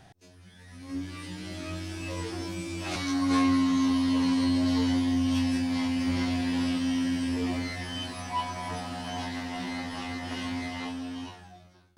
MODRZYK Léna 2017 2018 UFO
This sound is a mix of analog sound and digitally created sound. I recorded the sound of a coffee machine. Then on Audacity, I generated a tone and modified its envelope. I changed the levels, added effects as reverberation and echo. I put melted at opening and closing in purpose to pretend something was taking off and landing. At first I wanted to create the atmosphere of a spaceship. But after that it looked more like a vacuum noise. I tried to modify amplification and added again echo and reverberation to make it sound more like a weird UFO.
Code selon la typologie de Schaeffer : V
Précisions morphologie :
Masse : Son cannelés
Timbre : terne
Grain : Rugueux
Allure : Chevrotement
Dynamique : L’attaque du son est graduelle
Profil mélodique : Variations serpentines
Profil de masse : site
landing, airplane, space-craft, ufo, lift-off